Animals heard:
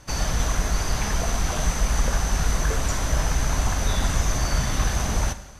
Orange-billed Nightingale-Thrush